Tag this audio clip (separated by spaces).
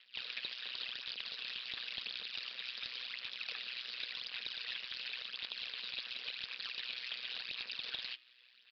field-recording nature pond raw water